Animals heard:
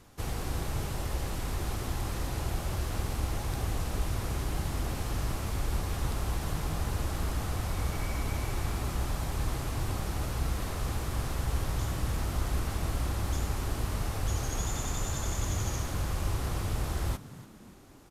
Downy Woodpecker, unidentified bird